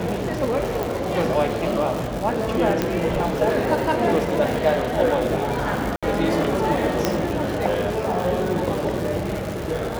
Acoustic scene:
crowded indoor